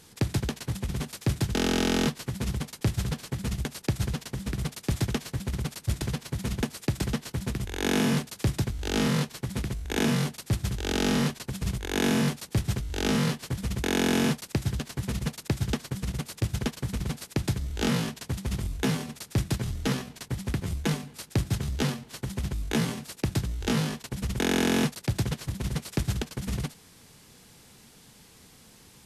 strange-effect-one
While working on a timestretching algorithm something went wrong in the calculations. This little piece of fine glitchyness happened. Wait for somewhere in the middle when it starts really going wrong.
algorithmic, distorted, effect, fail, failed, loop, timestretch, weird